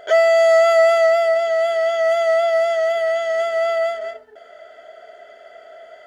The Erhu is a chinese string instrument with two strings. Used software: audacity
Violin, Erhu, Strings